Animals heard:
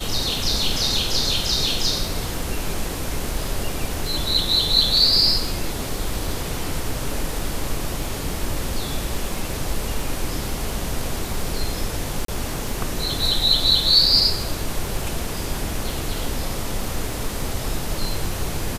Black-throated Blue Warbler, Ovenbird